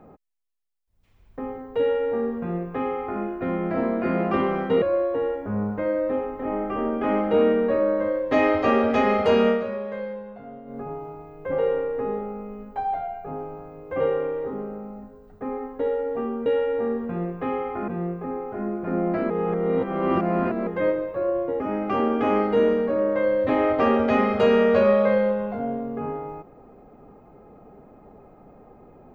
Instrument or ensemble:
solo piano